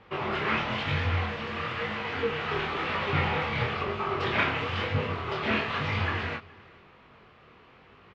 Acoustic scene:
restroom